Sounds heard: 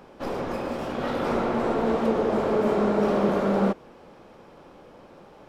subway and metro and underground, rail transport, vehicle